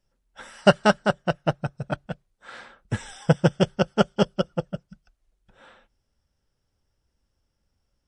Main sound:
laughter